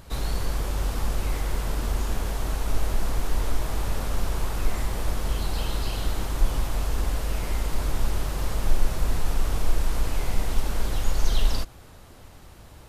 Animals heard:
Eastern Wood pewee, Mourning Warbler, Ovenbird